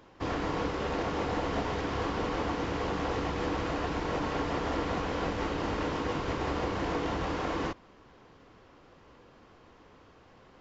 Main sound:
pump